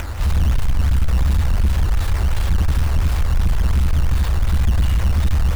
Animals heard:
Ovenbird, Winter Wren